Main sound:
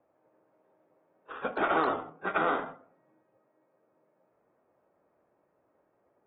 throat clearing